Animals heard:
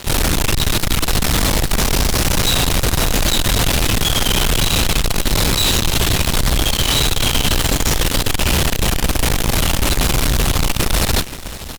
Black-capped Chickadee, Blue Jay, Dark-eyed Junco, Red-eyed Vireo